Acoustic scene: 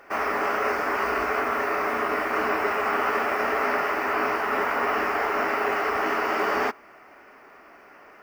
elevator